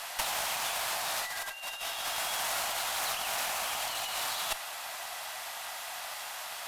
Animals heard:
Ovenbird, Wood Thrush